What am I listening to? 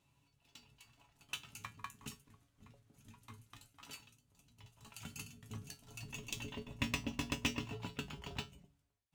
Rattling some metallic objects in a small room. Recorded in stereo with Zoom H4 and Rode NT4.